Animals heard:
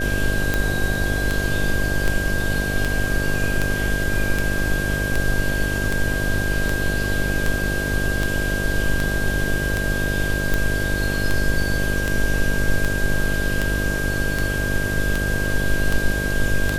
Winter Wren